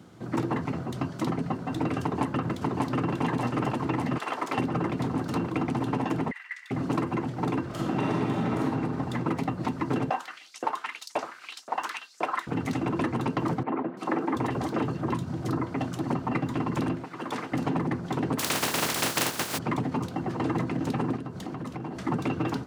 SE MACHINES MILL's mechanism 06 - other perspective
One of the machines in watermill.
rec equipment - MKH 416, Tascam DR-680
factory, industrial, machine, machinery, mill